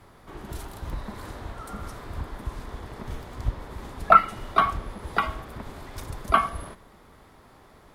Phantom Railings walking alone
Sound from the public intervention "Phantom Railings" (2012) in Malet Street Gardens, Bloomsbury, London. Walking along a wall with sensors that trigger metallic sounds, which vary according to pedestrian's speed and proximity. The interactive sound sculpture wants to make evidence of the absence of railings, which were removed from this park during the WWII. Recorded with a Zoom H1 Handy Recorder.
gardens, parks, footsteps, railings, iron, pedestrians, public-installation, steps, walk, metallic, walking, sound-art